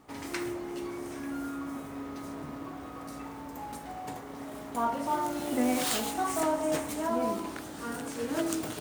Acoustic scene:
crowded indoor